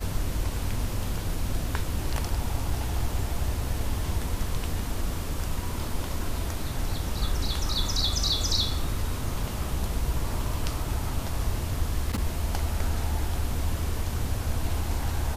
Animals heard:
American Crow, Ovenbird